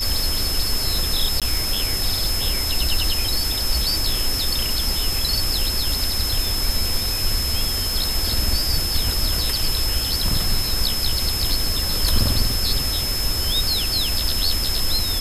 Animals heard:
Eurasian Skylark, Hawaii Amakihi